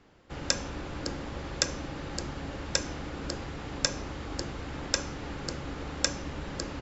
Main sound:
valve